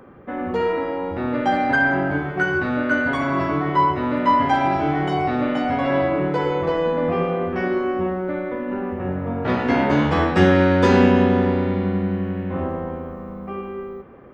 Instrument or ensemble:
solo piano